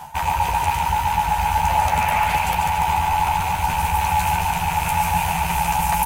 E. Mieville, Les champs du Buto blanc
Composition by french sound artist Emmanuel Mieville, using field-recordings from Normandy.
electroacoustic, field-recording, musique-conrte